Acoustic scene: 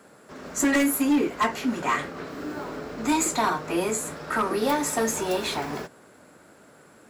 bus